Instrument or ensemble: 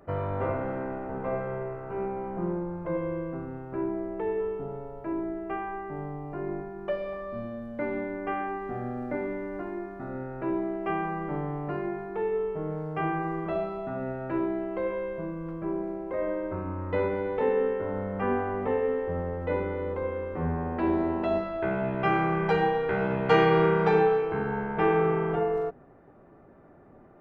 solo piano